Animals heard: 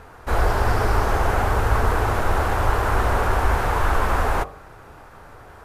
Black-throated Blue Warbler